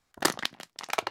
found plastic bottle 2
Crumbling a plastic bottle
plastic, bottle, break, foundsound, crumble, garbage